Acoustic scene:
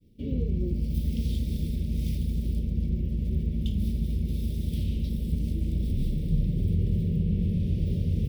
bus